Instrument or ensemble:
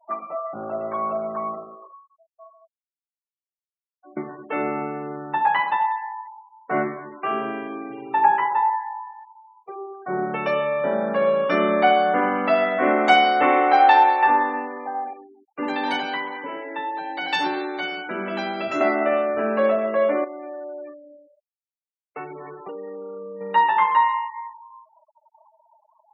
solo piano